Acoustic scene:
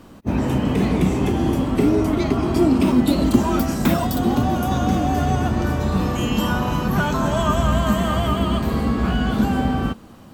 street